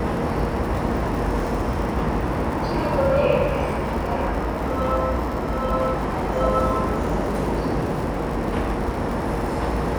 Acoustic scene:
subway station